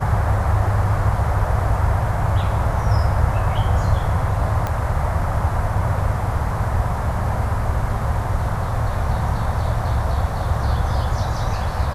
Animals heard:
Chestnut-sided Warbler, Gray Catbird, Ovenbird, Yellow Warbler